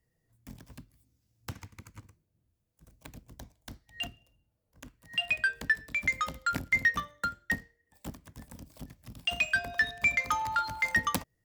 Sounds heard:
keyboard typing, phone ringing